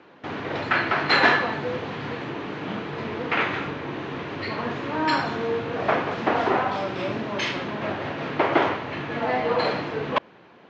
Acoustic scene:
restaurant